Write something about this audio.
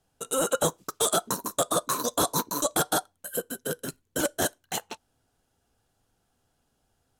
A guy getting choked.
choke, choking, cough, male